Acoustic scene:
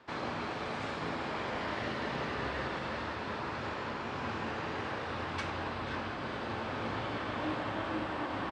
residential area